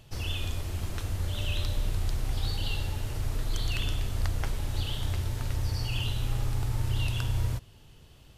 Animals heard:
Red-eyed Vireo